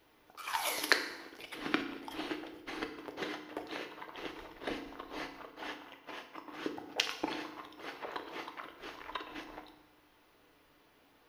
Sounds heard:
chewing and mastication